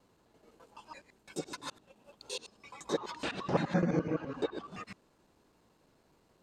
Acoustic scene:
kitchen